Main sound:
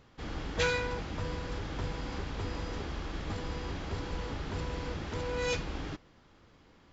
slide rail